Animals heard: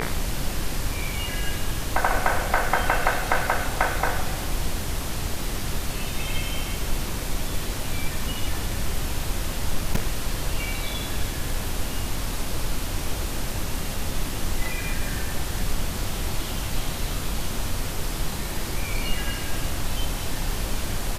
Wood Thrush, Yellow-bellied Sapsucker